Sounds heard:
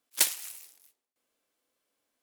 crushing